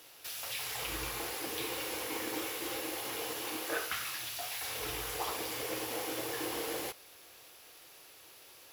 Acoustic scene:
restroom